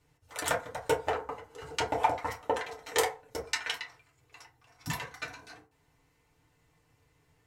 Rummaging Through Wooden Toys v3 - tight micing
An attempt to fill a request for the sound of rummaging through a wooden chest (trunk) filled with wooden toys...tight mic placement for variation.
Gear: Zoom H6, XYH-6 X/Y capsule (120 degree stereo image), Rycote Windjammer, mounted on a tripod, various wooden toys/items.
ADPP, antique, chest, close, foley, latch, latches, lock, locks, mic, objects, tight, trunk, wood, wooden